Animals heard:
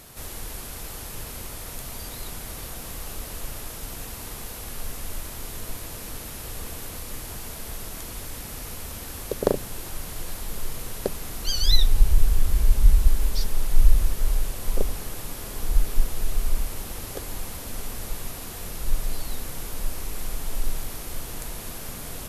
Hawaii Amakihi